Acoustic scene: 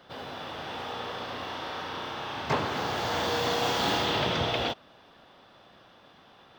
subway station